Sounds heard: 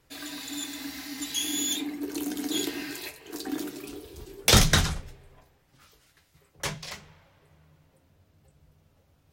door open close, running water, wardrobe drawer open close